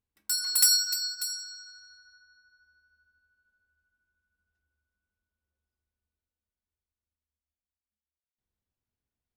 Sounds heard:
bell, doorbell, door, domestic sounds and home sounds, alarm